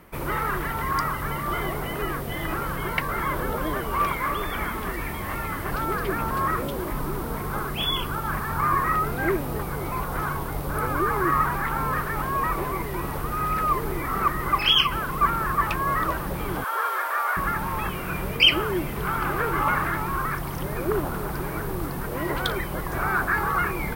Lintuja merellä, kevät / Birds at sea in the spring, waterbirds, seabirds, intense sounds, lots of birds, eiderducks, long-tailed ducks, seagulls, also other birds, sounds of water
Paljon lintuja, haahkat, allit ja lokit ääntelevät kiihkeästi, myös muita lintuja. Veden ääniä, aaltoja ja tippoja.
Paikka/Place: Suomi / Finland / Hanko
Aika/Date: 13.05.2003
Sea, Tehosteet, Meri, Nature, Bird, Yleisradio, Spring, Soundfx, Alli, Birds, Luonto, Eiderduck, Vesi, Linnut, Finland, Lintu